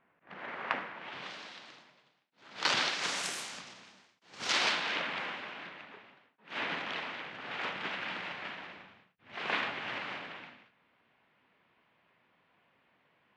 Leave reed rustle
Wind rustling leave / reed
reed, nature